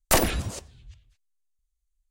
pulse rifle 1
more of my lazer gun collection I made using fl studio. Trust me ....You're gonna WANT these ;)
sci-fi, weapons